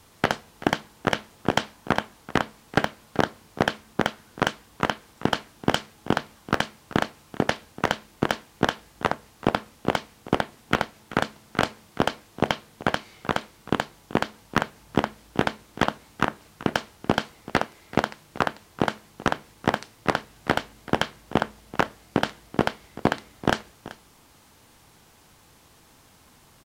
Hard-soled shoes on a tile floor with a fast pace. Recorded using a Shure SM58 microphone.